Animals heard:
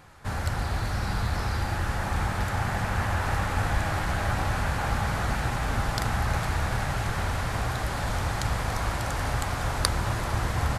Common Yellowthroat